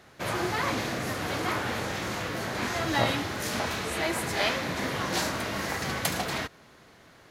At The Cash Register
Buying soft drinks in a department store. You can hear the register printing and beeping.
binaural, cash-register, change, checkout, printer, purchase, store